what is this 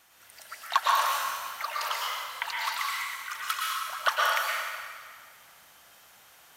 Foley, Street, Water, Washing, Plastic Drum
Street, Brighs, Knife, Water, Countryside, Close, Metal, Free, Plasticdrum